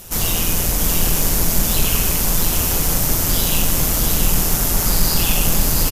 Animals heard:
Red-eyed Vireo